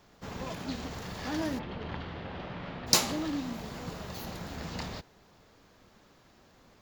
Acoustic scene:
residential area